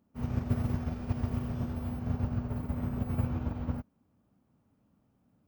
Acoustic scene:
bus